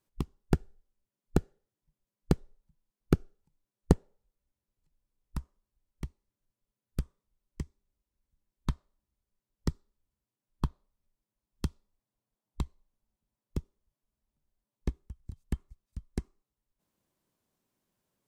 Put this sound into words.
Soda Bottle 001
Mucking about with an empty 500ml plastic soda bottle of well known brand. I have long been intrigued by the breadth of sounds available, and decided to record a little. I AM NOT A DRUMMER, so don't expect any usable loops. While I took hardly any care, the recording seems clean enough and the strikes separate enough to sample. Some EQ and processing will go a long way; better still get inspired and record your own empty bottle!
drum, percussion, soda-bottle